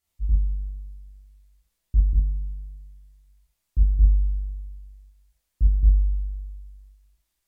like stamping on an enormous analogue drum